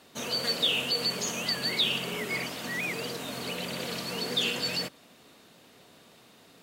20130418 morning.forest.03
Morning spring ambiance in an open woodland area near the 7m high menhir at Povoa e Meadas (Castelo de Vide, Alentejo, Portugal). Lots of birds (Great Tit, Hoopoe, Corn Bunting). Audiotechnica BP4025, Shure FP24 preamp, PCM-M10 recorder.
spring, Portugal